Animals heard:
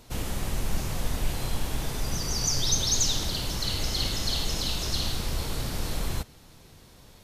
Black-capped Chickadee, Chestnut-sided Warbler, Ovenbird